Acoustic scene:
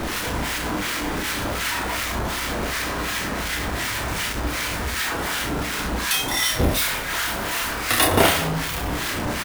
kitchen